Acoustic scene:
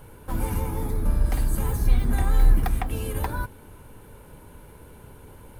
car